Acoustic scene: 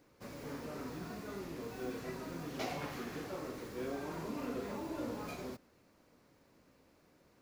crowded indoor